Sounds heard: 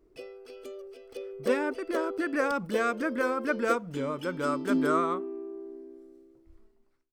plucked string instrument, singing, musical instrument, music, human voice